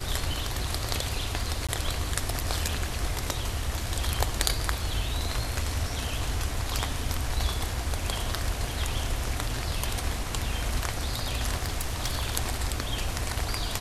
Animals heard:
Eastern Wood-Pewee, Red-eyed Vireo